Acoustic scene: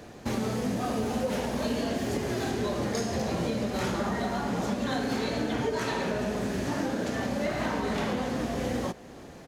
crowded indoor